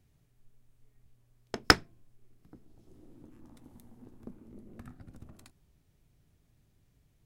FLASHLIGHT ROLL
A flashlight dropping and rolling on a hardwood floor.
break, drop, flashlight, rolling